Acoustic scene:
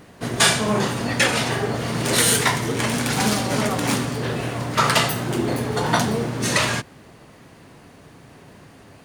restaurant